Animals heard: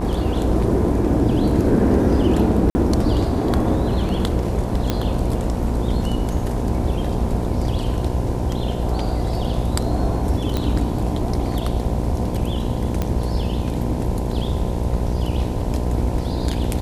Eastern Wood-Pewee, Red-eyed Vireo